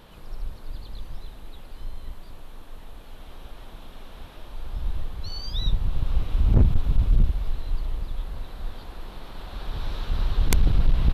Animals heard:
Eurasian Skylark, Hawaii Amakihi